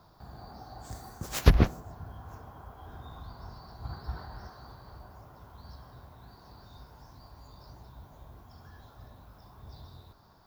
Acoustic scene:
park